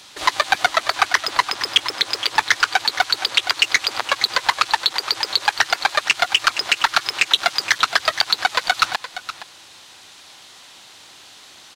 I basically recorded and edited the sound with Audacity; this is most likely a sound from either a waveform sound generator or an analog synthesizer. I edited it by resampling, using Leveler, Amplify, Equalization, and Noise Removal. These may sound kind of eerie and annoying, depending on your opinions. Be careful - you may need to watch out for excessively high frequencies, and if you are listening with the volume turned up too high when listening to it, it'll damage your hearing! Same thing with the high frequencies!